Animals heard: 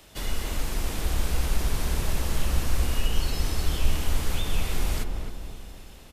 Hermit Thrush, Scarlet Tanager